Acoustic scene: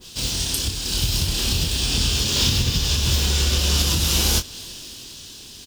residential area